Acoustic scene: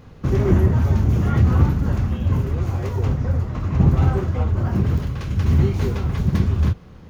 bus